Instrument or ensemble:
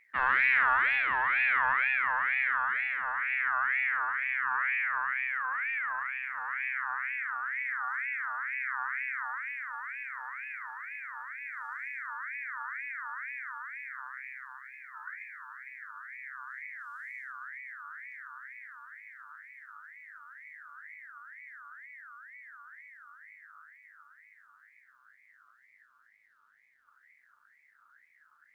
grand piano